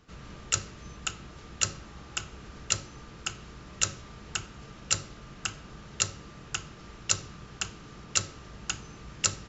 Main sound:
valve